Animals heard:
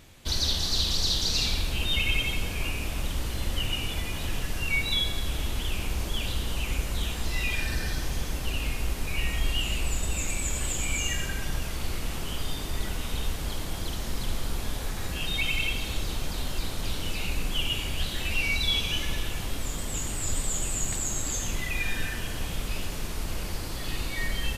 American Robin, Black-and-white Warbler, Black-capped Chickadee, Black-throated Blue Warbler, Hairy Woodpecker, Ovenbird, Pine Warbler, Scarlet Tanager, Wood Thrush